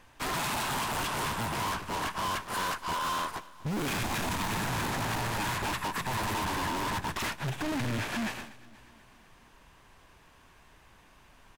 LOUD Noisy Evil Laughter
I took two laughter tracks that had clicks in them and applied click removal and leveling until it was painful to listen.
Recorded with a Zoom H2. Edited with Audacity.
Plaintext:
HTML:
annoying, horror, laughing, laughter, loud, noisy, painful